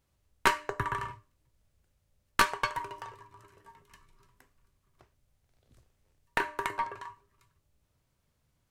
Rolling Can Sound 1
Rolling Can Sound. I Used AT2020 microphone.
can, rolling, tin